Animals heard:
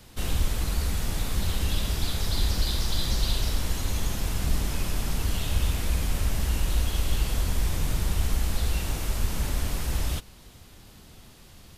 Black-capped Chickadee, Black-throated Green Warbler, Ovenbird, Red-eyed Vireo